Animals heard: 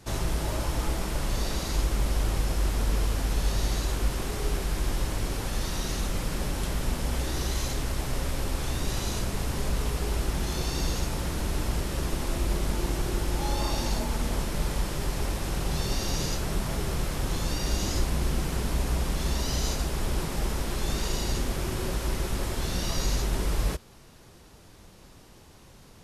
unidentified bird